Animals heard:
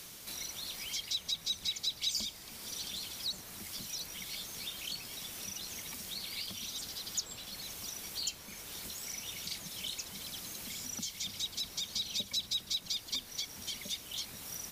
Scarlet-chested Sunbird, White-browed Sparrow-Weaver